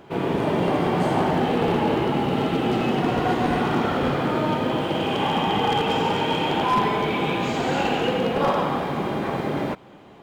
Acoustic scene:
subway station